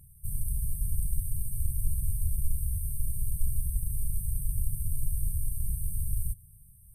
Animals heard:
Black-throated Green Warbler, Ovenbird, Scarlet Tanager